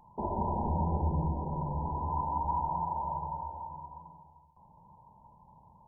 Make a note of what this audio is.
female voice breath 6
female voice band filtered "puf" sample remix
breath, transformation, female-voice